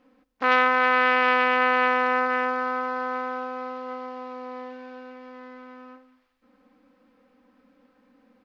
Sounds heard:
trumpet, brass instrument, musical instrument, music